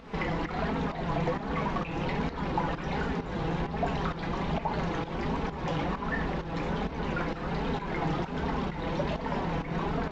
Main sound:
pump